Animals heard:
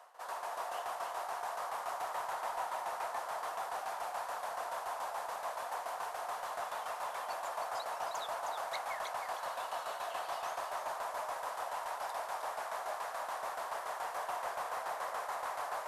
Gray Catbird